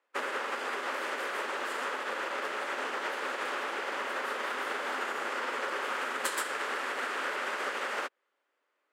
Traffic Background FX - light to heavy
Some freeway sounds recorded in Portland
Enjoy.
Evil Ear
ambience, cars, city, freeway, motorway, noise, road, traffic